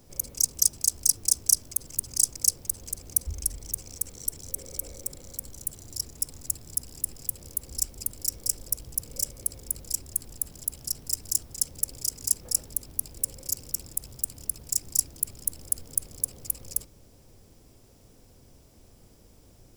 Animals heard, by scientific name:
Gryllus bimaculatus